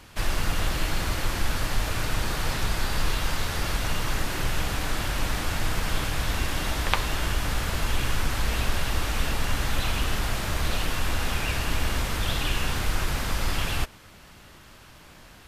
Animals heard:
Red-eyed Vireo